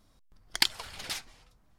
Measuring Tape #10
Sound of a measuring tape being extended.
hardware, music152, tool, measuring, measuring-tape, tape